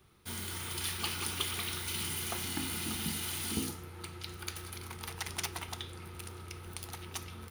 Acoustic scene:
restroom